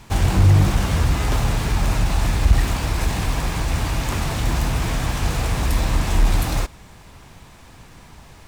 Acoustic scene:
residential area